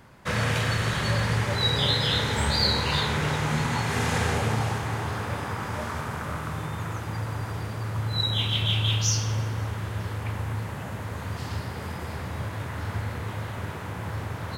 Recorded outside of my window using stereo set of microphones thru the fireface 400 interface. Done some editing. I hope You enjoy and use a lot !